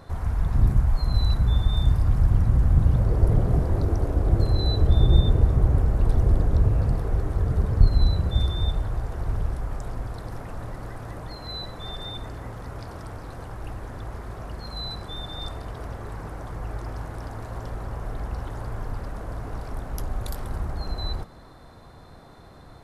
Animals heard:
Black-capped Chickadee, White-breasted Nuthatch